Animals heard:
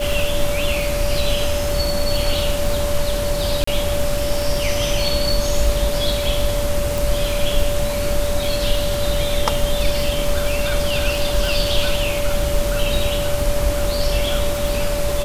American Crow, Black-throated Green Warbler, Eastern Wood pewee, Red-eyed Vireo, Scarlet Tanager, Veery